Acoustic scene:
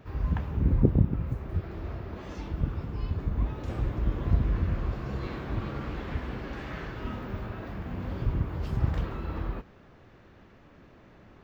residential area